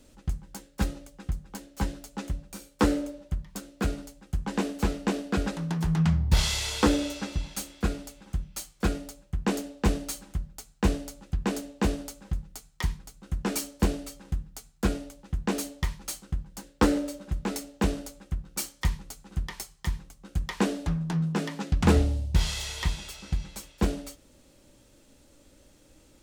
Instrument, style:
drum kit, dance